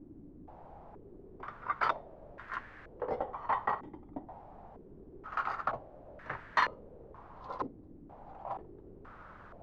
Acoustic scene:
kitchen